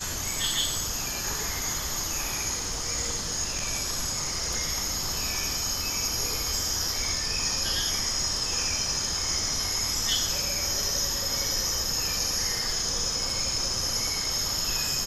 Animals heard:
Amazonian Motmot, Gray-fronted Dove, Hauxwell's Thrush